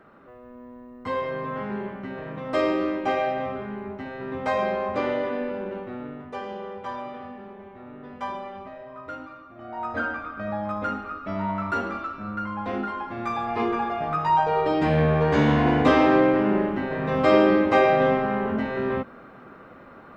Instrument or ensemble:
solo piano